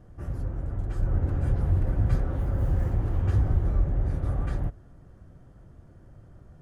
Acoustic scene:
car